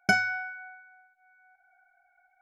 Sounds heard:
acoustic guitar, guitar, plucked string instrument, musical instrument, music